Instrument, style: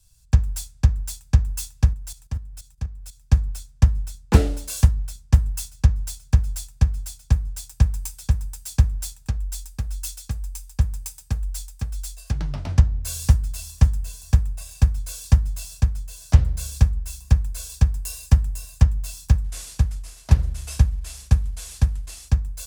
drum kit, dance